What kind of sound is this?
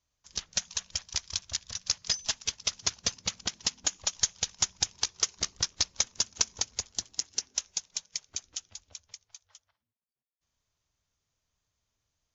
Dog Scratching Itself With Tags Jingling Foley
I needed a sound FX of a dog scratching itself for a 3D animation, so I did this foley recording.
First I tapped a bunch of keys to simulate the tags jingling. Then I scratched my pants to the timing of first track.
Enjoy!